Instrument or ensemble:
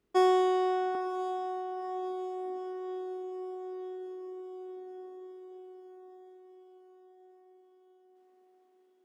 harpsichord